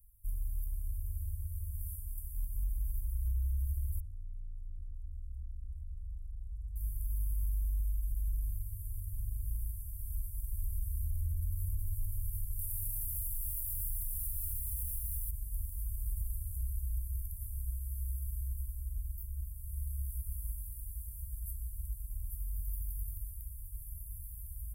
fairhaven street ambience LOOP
Recorded on the corner of 10th street and Harris Ave using a Marantz PMD620 solid state recorder
ambience, downtown, street, city